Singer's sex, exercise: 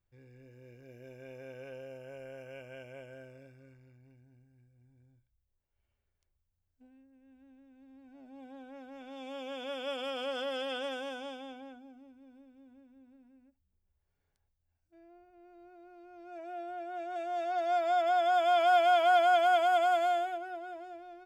male, long tones